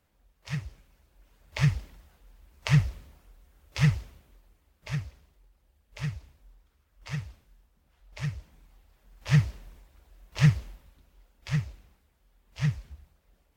FX LuMu cellphone vibrating buzzing Huawei Y6 pants 100ms
Cellphone / mobile phone vibrating in pants
Model: Huawei Y6
Recorded in studio with Sennheiser MKH416 through Sound Devices 722
Check out the whole pack for different vibration lengths!